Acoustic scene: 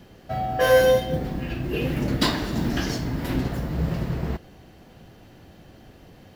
elevator